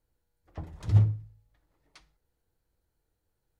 Door Open 6
Wooden Door Open Opening
opening, wooden, door, open